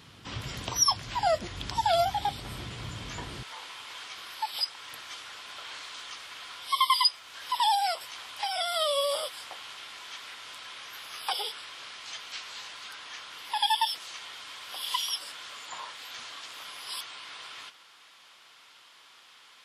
My toy poodle whinging, and my English Bulldog sniffing the digital recorder
bulldog, bulldogge, cry, dog, poodle, sniff, snort, whine